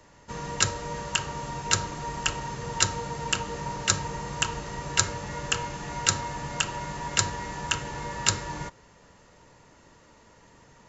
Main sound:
valve